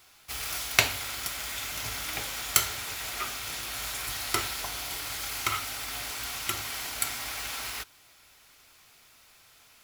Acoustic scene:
kitchen